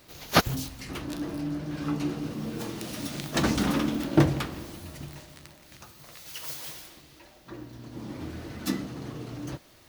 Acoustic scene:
elevator